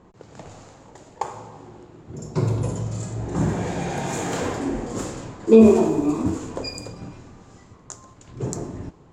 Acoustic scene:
elevator